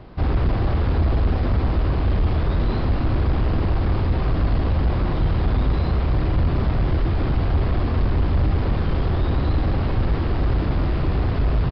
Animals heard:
Eastern Wood-Pewee